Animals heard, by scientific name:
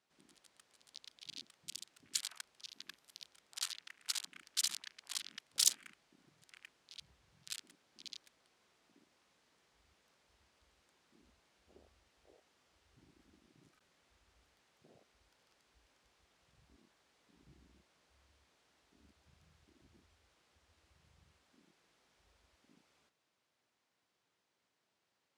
Stauroderus scalaris